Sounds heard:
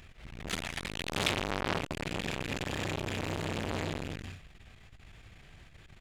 engine starting, engine